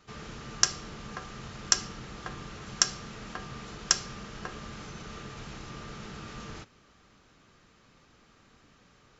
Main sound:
valve